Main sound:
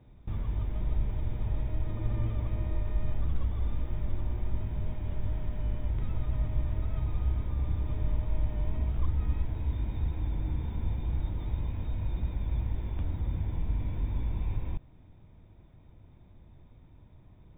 mosquito